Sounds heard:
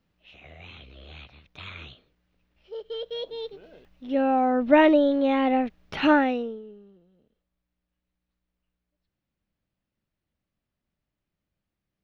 child speech and kid speaking, speech, human voice